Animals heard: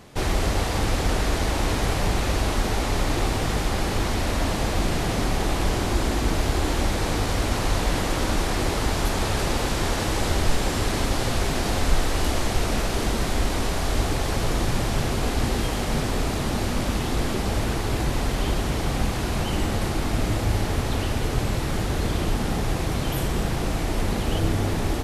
Red-eyed Vireo